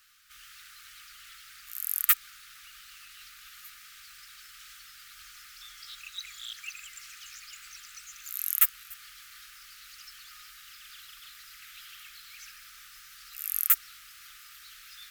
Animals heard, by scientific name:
Poecilimon obesus